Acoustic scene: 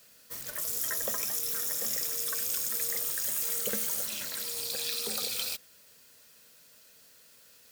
restroom